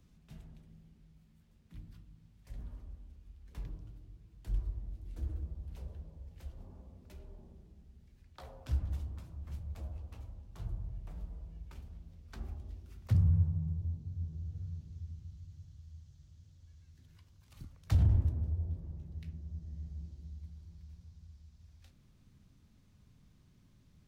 jumping in empty dumpster sounds metallic echoes
I jumped inside an empty dumpster because it sounded cool. I hope you agree!